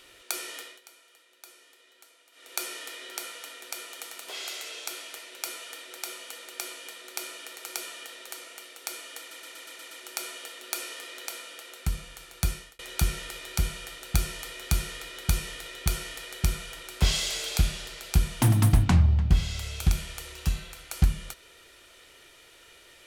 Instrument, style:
drum kit, jazz